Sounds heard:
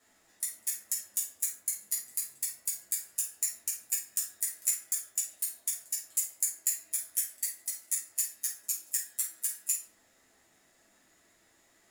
bicycle, vehicle